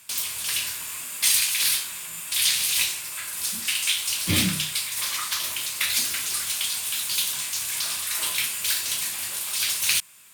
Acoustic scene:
restroom